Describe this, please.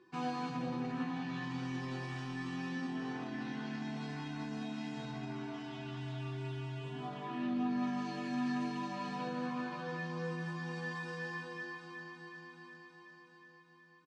Ambient Chords 4
texture, pad, synthesizer